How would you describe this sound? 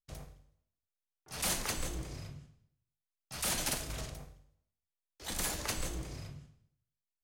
LATCH (Metallic)
Metallic "latching" sounds
machine, metal